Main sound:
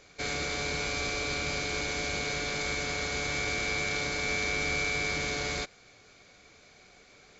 pump